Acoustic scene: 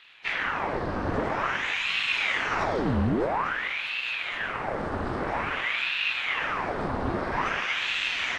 street